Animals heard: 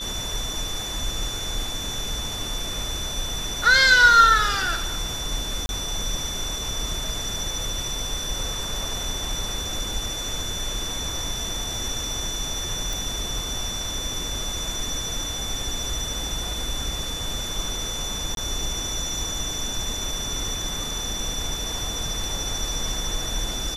Hadada Ibis